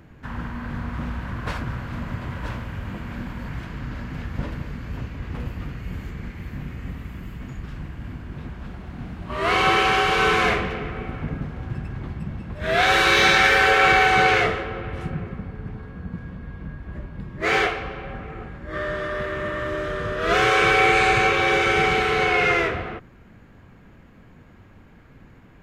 TRNSteam Polson 2 Steam Train Leaving Station TK SASSMKH8020
The Polson #2 steam engine built in 1912 pulls out of the station pulling some passenger cars behind it. The whistle is quite loud and it blows a few times as it crosses a couple of roads as it moves into the distance. Crossing bells and urban traffic can be heard as well as people watching the train.
Microphones: Sennheiser MKH 8020 in SASS
Recorder: Zaxcom Maxx